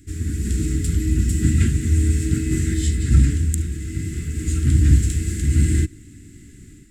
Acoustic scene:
subway